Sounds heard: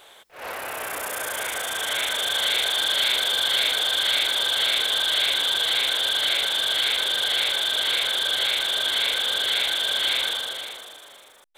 insect, wild animals, animal